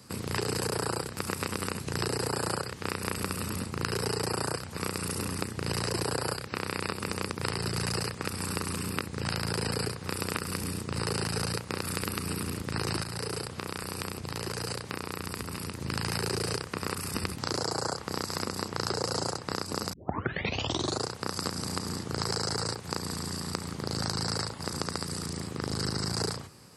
cat.loud.purring
Cat purring loud until she falls asleep. Recorded with Olympus DS40
kitteh, purr, kitty, purring, loud, cat